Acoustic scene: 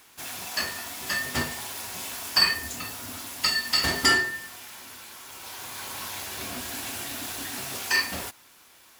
kitchen